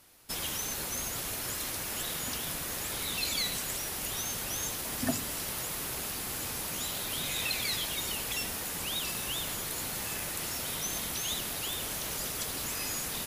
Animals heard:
African Gray Flycatcher, Red-backed Scrub-Robin, White-headed Buffalo-Weaver